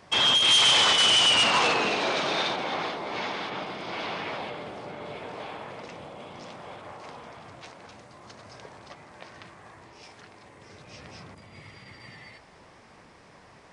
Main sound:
cough